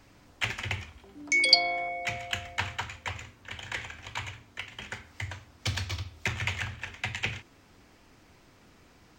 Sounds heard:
keyboard typing, phone ringing